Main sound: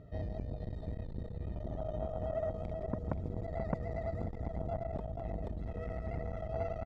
mosquito